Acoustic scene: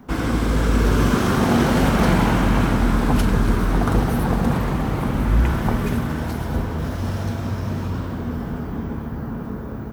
residential area